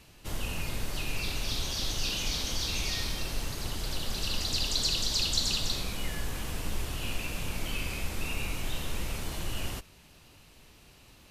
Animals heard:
American Robin, Ovenbird, Wood Thrush